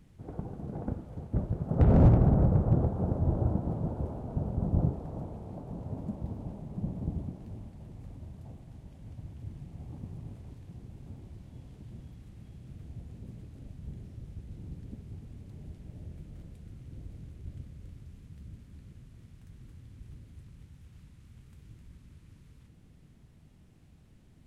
20160724 loud cloud
Decent thunder from near by lightning strike
clap, lightning, rain, storm, thunder, thunderstorm, weather